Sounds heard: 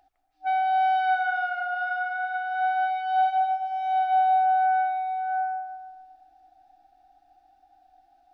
wind instrument and woodwind instrument, musical instrument, music